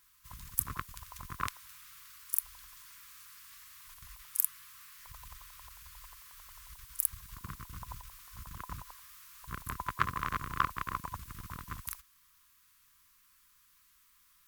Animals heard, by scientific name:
Parasteropleurus martorellii